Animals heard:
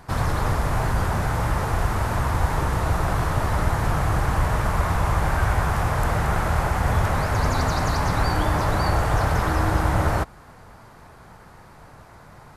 American Goldfinch